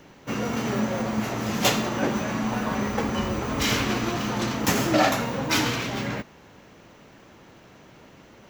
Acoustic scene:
cafe